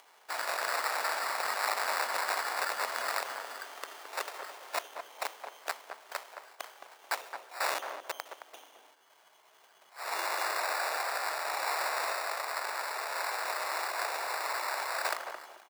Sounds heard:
footsteps, running water, toilet flushing